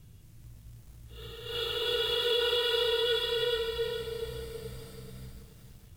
for dark ambience